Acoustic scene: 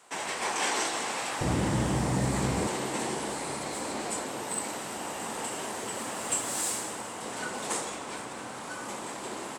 street